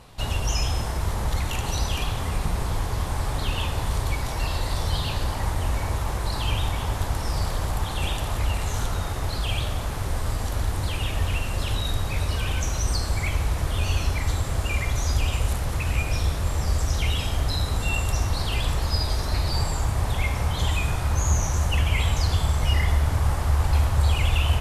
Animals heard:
Gray Catbird, Red-eyed Vireo